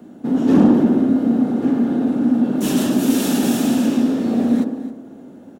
Tube Bank station 140918
Trains entering and leaving Bank Tube station, London. 14th September 2018, 9.30 am. recorded on iPhone 5.
underground, tube, London, train